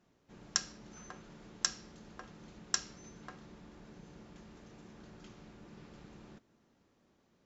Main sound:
valve